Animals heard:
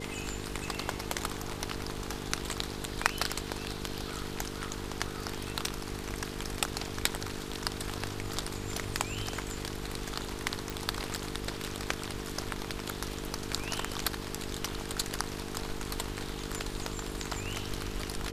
American Crow, American Robin, Blackburnian Warbler, Great Crested Flycatcher, Ovenbird